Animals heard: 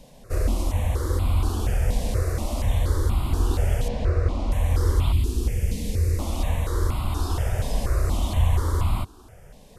Red-eyed Vireo